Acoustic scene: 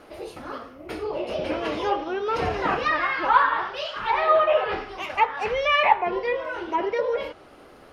crowded indoor